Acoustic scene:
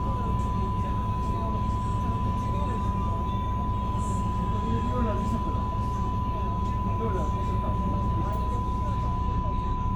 bus